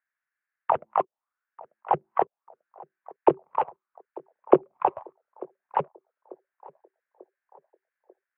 OFFICE SELF INKING STAMP ON PAPER 01
Self inking stamp pressing down on paper with various strength and speed.